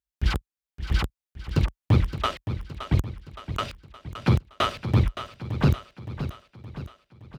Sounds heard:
scratching (performance technique), musical instrument, music